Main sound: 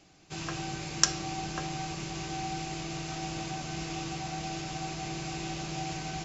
valve